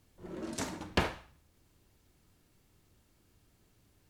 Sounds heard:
drawer open or close, domestic sounds and home sounds